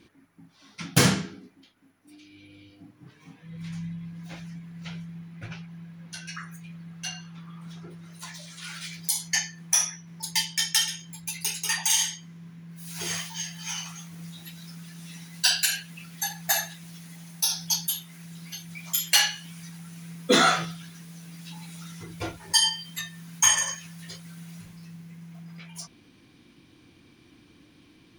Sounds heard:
cutlery dishes, footsteps, microwave, running water